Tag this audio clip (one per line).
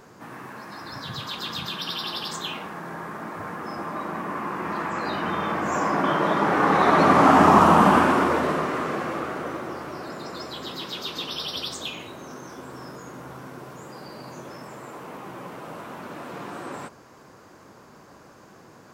birds
car
city
city-ambience
neighbourhood
residential
suburb
suburban
suburbia
town
traffic